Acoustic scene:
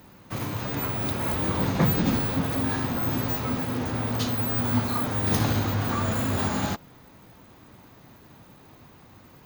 bus